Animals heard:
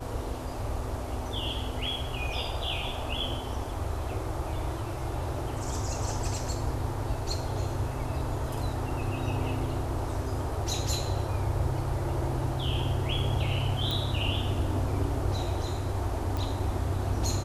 American Robin, Baltimore Oriole, Scarlet Tanager